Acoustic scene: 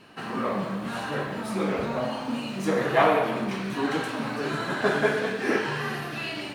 crowded indoor